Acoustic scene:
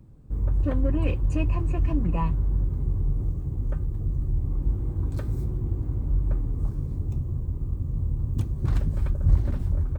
car